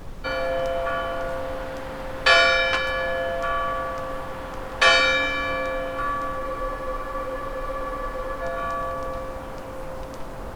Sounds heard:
church bell, bell